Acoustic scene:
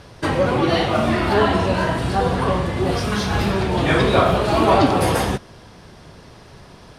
restaurant